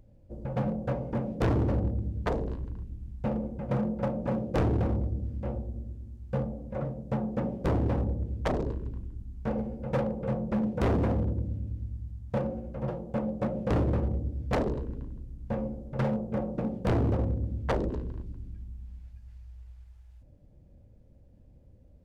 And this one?
Own design. In this case 6 drums involved. I try to get clean sounds with as little rattle and battle as possible.
beats, drum, experimental